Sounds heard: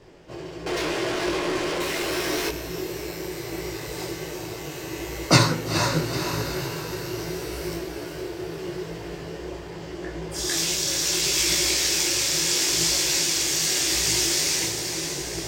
running water